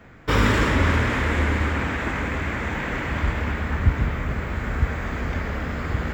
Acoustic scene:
street